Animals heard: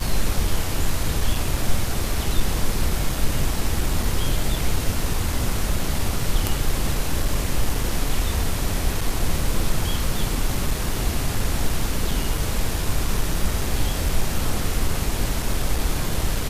Black-throated Green Warbler, Red-eyed Vireo